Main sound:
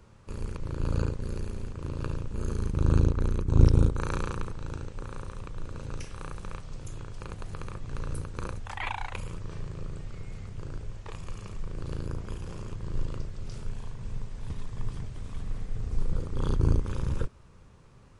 cat meow